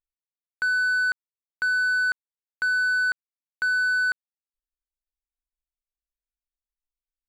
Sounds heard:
alarm